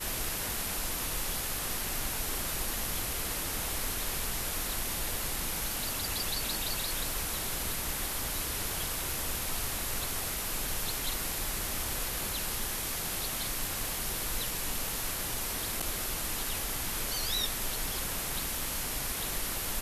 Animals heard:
Hawaii Amakihi, House Finch